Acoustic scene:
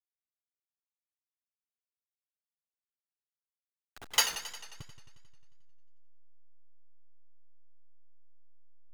kitchen